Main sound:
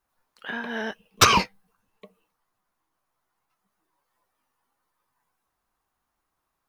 sneeze